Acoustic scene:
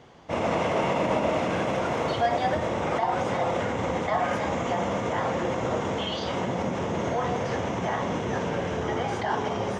subway